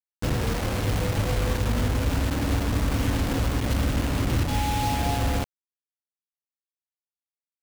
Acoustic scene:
bus